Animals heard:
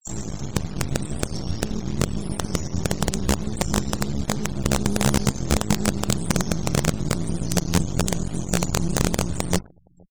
Ovenbird, Red-eyed Vireo